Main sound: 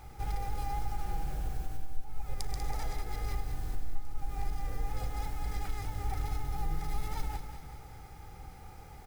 mosquito